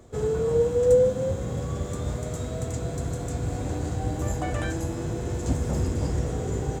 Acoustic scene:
subway